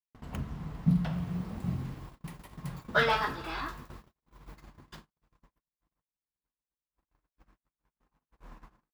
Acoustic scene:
elevator